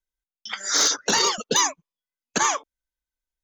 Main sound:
cough